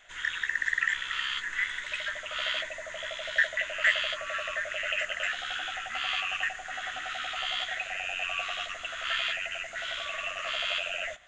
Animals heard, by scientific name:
Boana bischoffi, Leptodactylus latrans, Rhinella icterica, Scinax perereca, Sphaenorhynchus surdus